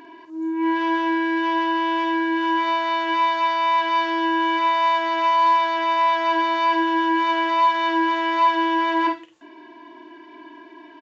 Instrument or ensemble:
baroque tenor recorder